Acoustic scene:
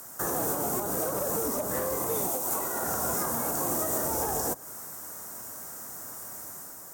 park